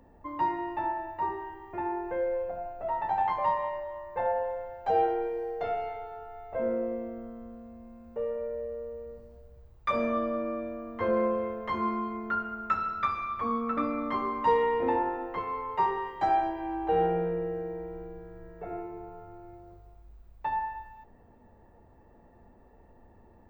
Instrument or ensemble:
solo piano